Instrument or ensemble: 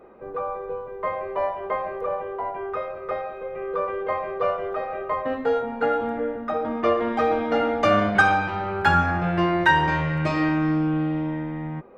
solo piano